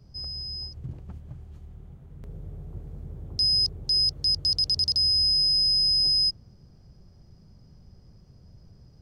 parking-sensors
Couldn't find this sound, so I recorded it my self. It's the sound the parking sensors make when car is in reverse and being parked.
beep, car, parking-sensors, reverse